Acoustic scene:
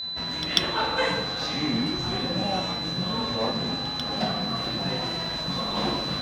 cafe